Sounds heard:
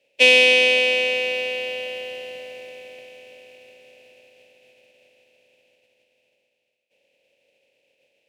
acoustic guitar, guitar, plucked string instrument, musical instrument, music